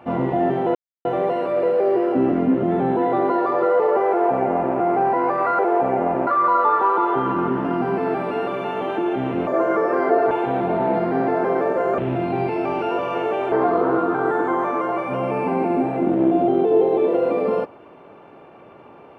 Parent Process
Nice music for dreamy/spooky/surreal sequences